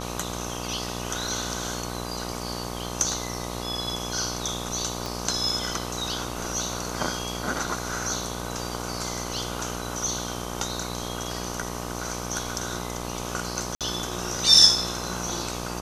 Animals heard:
Apapane, Hawaii Creeper, Iiwi